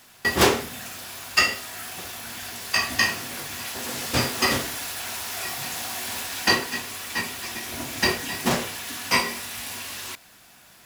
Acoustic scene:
kitchen